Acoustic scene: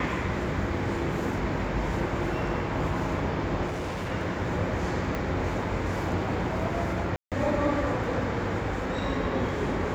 subway station